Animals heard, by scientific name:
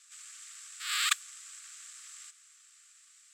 Poecilimon sanctipauli